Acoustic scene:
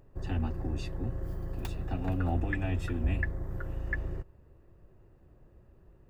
car